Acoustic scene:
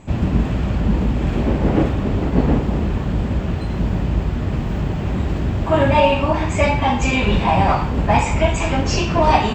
subway